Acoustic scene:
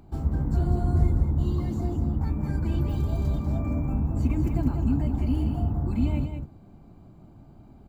car